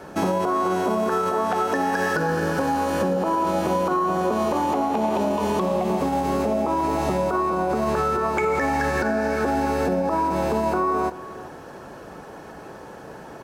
Outer Space loop with an ambient feel.